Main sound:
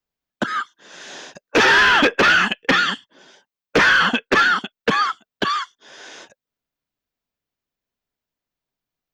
cough